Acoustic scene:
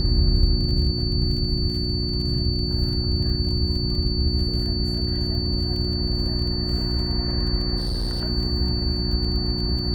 car